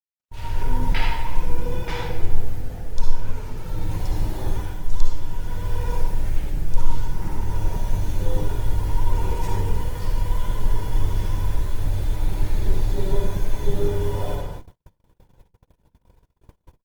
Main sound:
mosquito